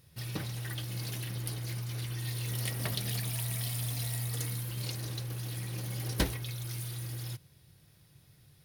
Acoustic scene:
kitchen